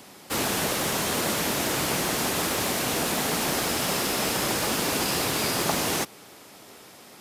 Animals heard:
Pine Warbler